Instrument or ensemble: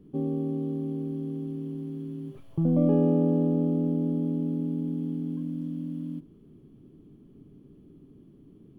electric guitar